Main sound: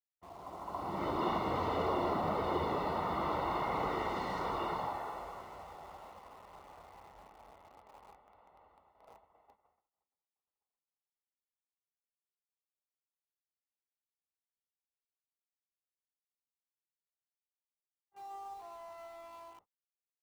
train